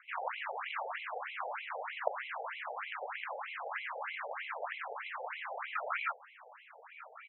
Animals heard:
American Crow